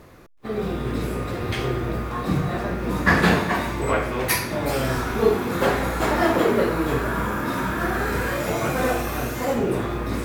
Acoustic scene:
cafe